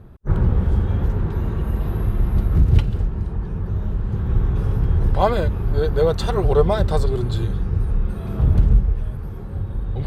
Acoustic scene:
car